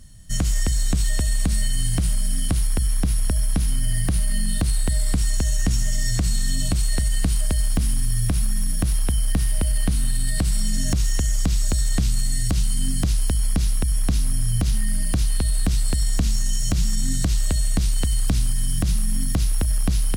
Random Techno Beat
I, made, Random, sampling, song